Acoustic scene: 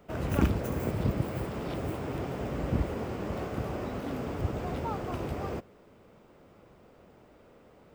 park